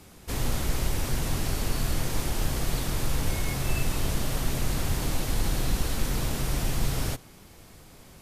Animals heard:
Black-throated Green Warbler, Hermit Thrush, Ovenbird